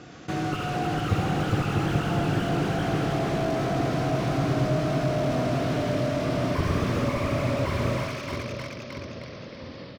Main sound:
valve